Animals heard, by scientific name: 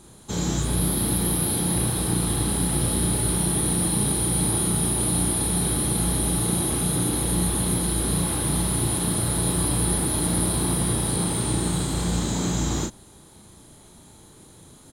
Platypleura takasagona